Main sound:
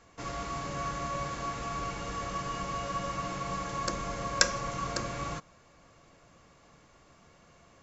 valve